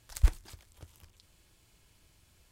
Some gruesome squelches, heavy impacts and random bits of foley that have been lying around.
blood, death, foley, gore, mayhem, splat, squelch